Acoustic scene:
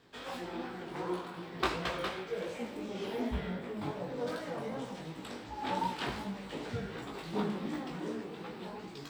crowded indoor